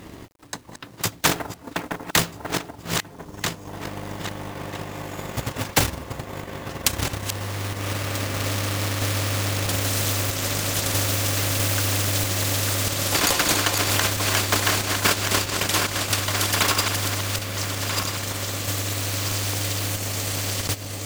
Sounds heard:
cutlery dishes, microwave, running water